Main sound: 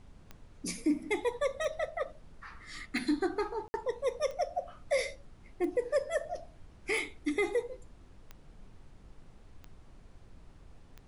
laughter